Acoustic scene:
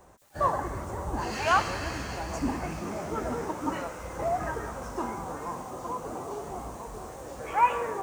park